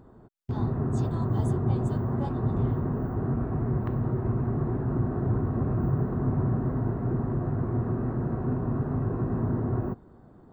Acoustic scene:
car